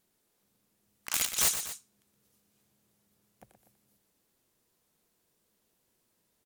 Sig Sauer P229 Handgun slide rack
Racking the slide back on a Sig Sauer P229 pistol.
rounds, round, magazine